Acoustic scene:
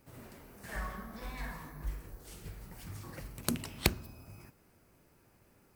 elevator